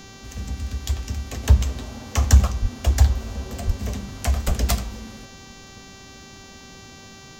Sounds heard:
keyboard typing